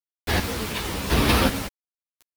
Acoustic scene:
subway station